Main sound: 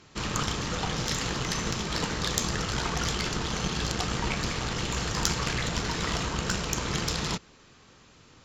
pump